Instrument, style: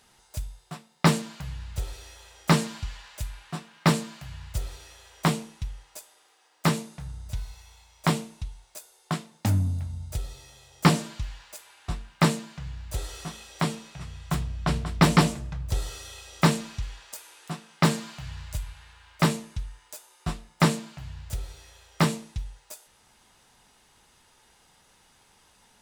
drum kit, rock